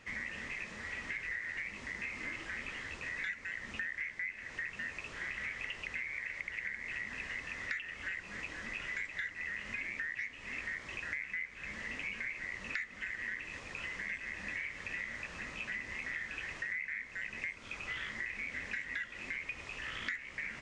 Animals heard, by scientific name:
Boana bischoffi, Leptodactylus latrans, Scinax perereca, Sphaenorhynchus surdus